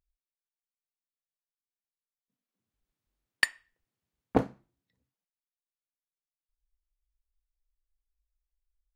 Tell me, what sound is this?
tapping with beer 3
Tapping with two glasses of beers.
Czech, Panska, PanskaCZ